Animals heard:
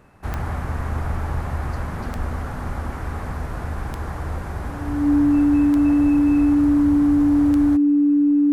Tufted Titmouse